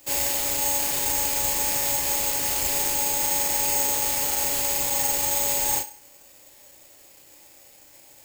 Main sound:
fan